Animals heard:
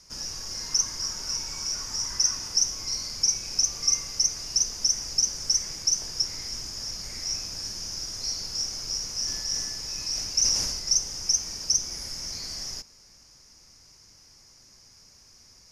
Gray Antbird, Hauxwell's Thrush, Screaming Piha, Spot-winged Antshrike, Thrush-like Wren